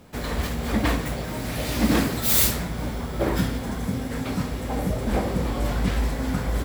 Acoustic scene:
cafe